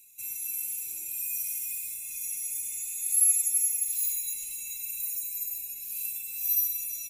Fairy sound
This is a seamless loop that sounds like "magic energy" it was made from chimes sounds and Paulstretch filter